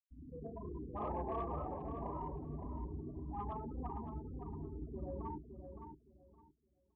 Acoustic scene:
restaurant